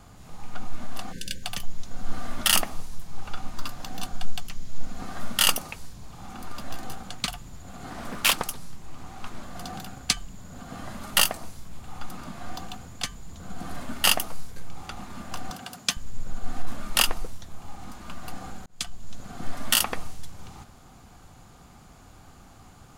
Rowing Machine With Hawk
From a session on the rowing machine outside with a Hawk in the backround.